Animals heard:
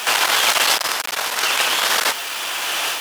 Red-eyed Vireo